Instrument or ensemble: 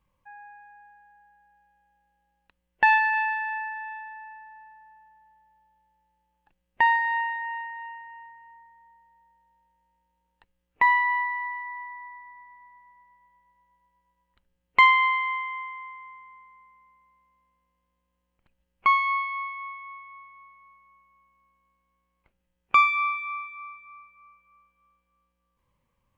electric guitar